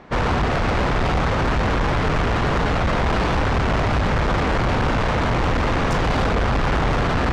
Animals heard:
unidentified bird